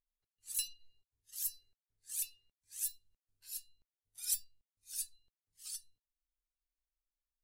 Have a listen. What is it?
This sound is to create the impression a sword is being taken from its sheath but by all means use it how ever you please.
I created this sound by scraping two big knifes together.